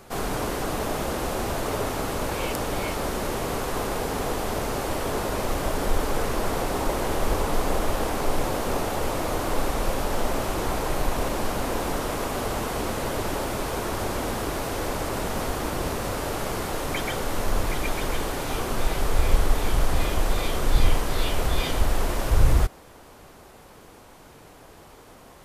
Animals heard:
Steller's Jay